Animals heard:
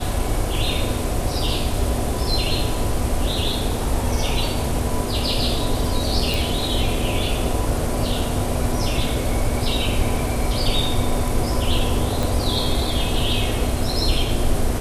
Red-eyed Vireo, Veery